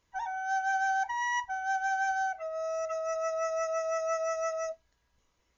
little E samplefile
This is a brief clip of one of my old flutes in the key of high E - and is WITHOUT REVERB. So far its the only raw file I have uploaded here in this way. I am also making available this same clip with reverb. It's a native american flute that I got two years ago, I always felt like it had kind of a 'cold' sound. I am not sure of the wood it is made from, but it is a high flute which means it plays one octave above a standard native american flute. Ironically, this is one of my favorite clips that I ever recorded for it,and the last one because I wanted to have a sound clip available for Ebay when I sold it. It has a new owner now though so this will be the only clip I make available for this flute.
happy, e, melody, native, high, tune, american, waltz, flute, raw